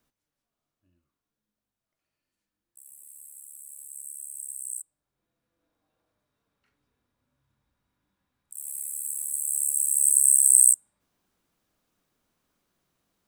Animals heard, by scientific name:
Tettigonia caudata